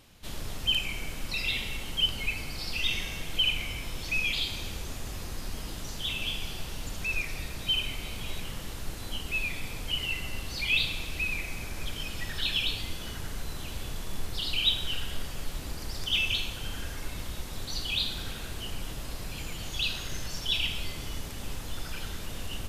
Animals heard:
American Robin, Black-capped Chickadee, Black-throated Blue Warbler, Black-throated Green Warbler, Brown Creeper, Ovenbird, Red-eyed Vireo, Wood Thrush